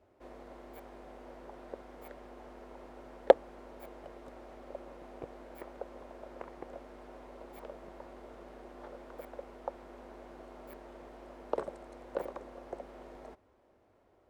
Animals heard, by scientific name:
Phaneroptera falcata